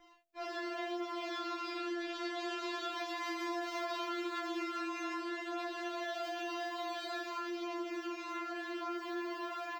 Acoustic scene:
street